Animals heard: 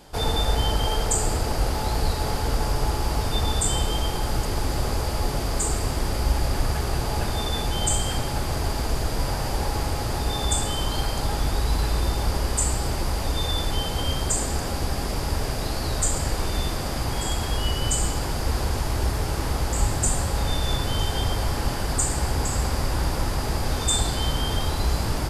Black-capped Chickadee, unidentified bird